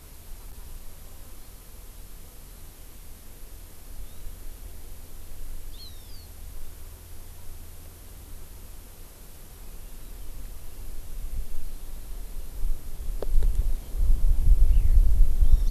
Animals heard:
Eurasian Skylark, Hawaii Amakihi